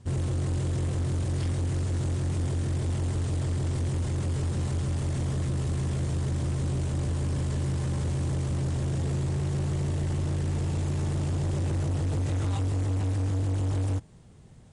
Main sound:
ship or boat